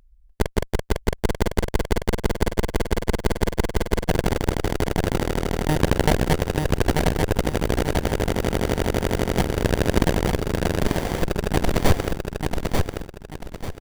Raw import of a non-audio binary file made with Audacity in Ubuntu Studio
distortion, binary, noise, electronic, loud, raw, random, extreme, file, glitches, glitchy, data, computer, harsh, glitch, digital